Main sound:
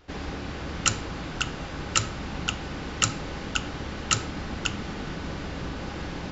valve